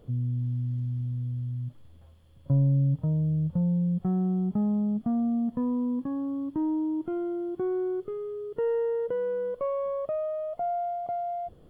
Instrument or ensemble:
electric guitar